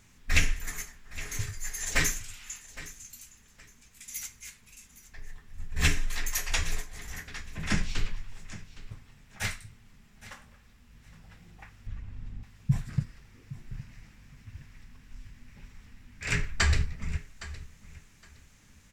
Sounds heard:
door open close, keychain